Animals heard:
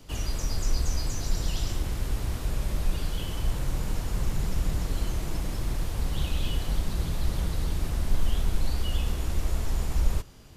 Black-and-white Warbler, Nashville Warbler, Ovenbird, Red-eyed Vireo